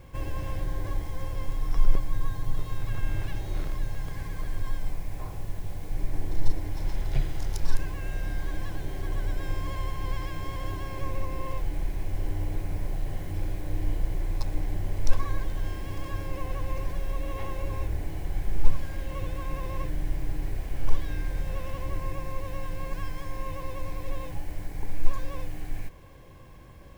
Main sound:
mosquito